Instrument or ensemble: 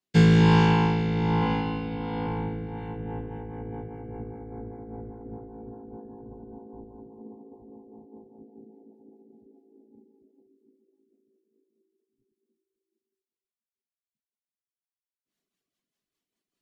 harpsichord